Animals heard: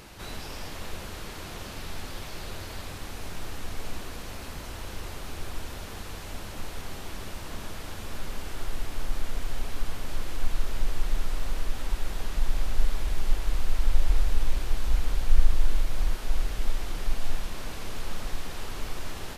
Black-throated Green Warbler, Ovenbird